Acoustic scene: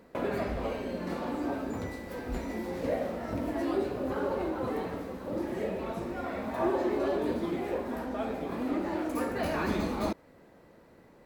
crowded indoor